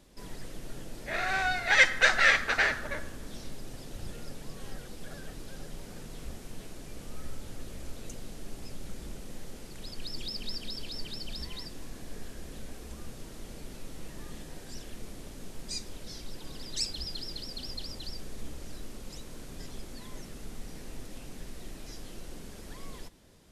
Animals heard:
Chinese Hwamei, Erckel's Francolin, Hawaii Amakihi